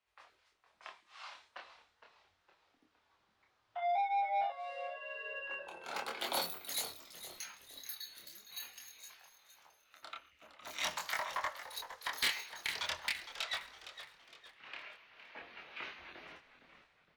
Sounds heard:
bell ringing, door open close, footsteps, keychain